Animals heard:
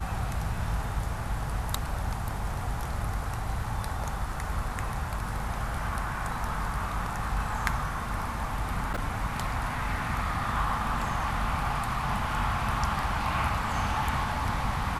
Tufted Titmouse